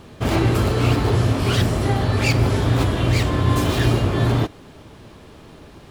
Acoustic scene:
restaurant